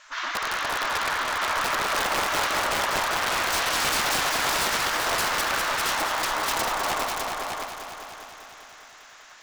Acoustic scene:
car